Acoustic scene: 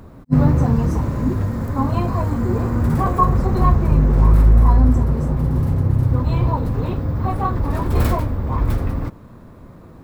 bus